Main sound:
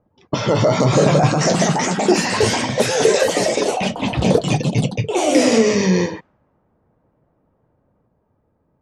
laughter